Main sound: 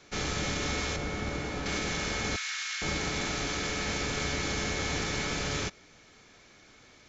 pump